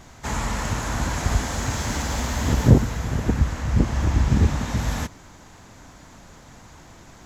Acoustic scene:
street